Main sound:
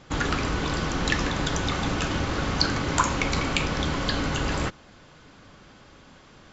pump